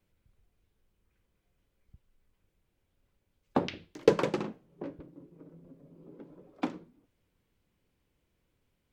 This is of a person hitting a single ball on a pool/snooker/billiards table with their wooden cue and the sound it makes when the two balls collide.